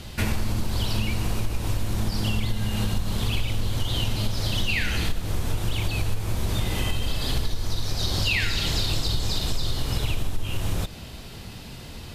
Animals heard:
Ovenbird, Red-eyed Vireo, Scarlet Tanager, Veery, Wood Thrush